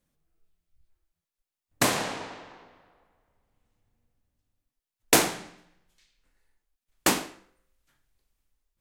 Balloons popping
Me popping balloon in different indoor ambiences. From most to least reverberation tine. a)Huge university's classroom RT=5sec b) Stairway RT=4sec c) Medium Hallway RT=2.5sec d) Living room RT=1sec e)Bedroom RT=0.5sec f)Bathroom RT=0.4sec g)Car RT=0.15sec
balloon, balloons, effect, gunshot, impulse, indoor, popping, response, sfx, shot